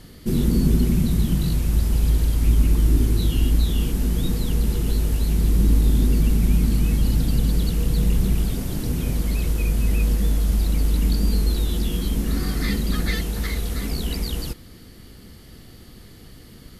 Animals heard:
Chinese Hwamei, Erckel's Francolin, Eurasian Skylark